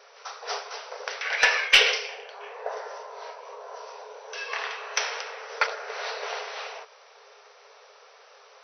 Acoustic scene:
elevator